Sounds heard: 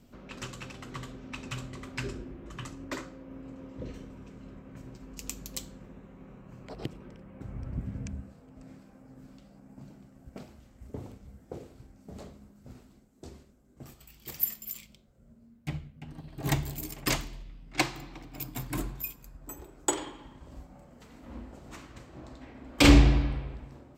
door open close, footsteps, keyboard typing, keychain